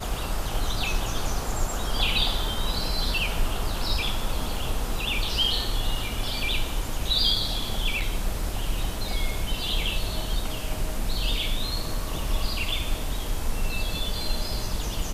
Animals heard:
Blackburnian Warbler, Eastern Wood pewee, Hermit Thrush, Red-eyed Vireo